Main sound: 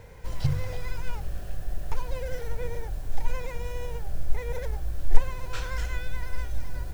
mosquito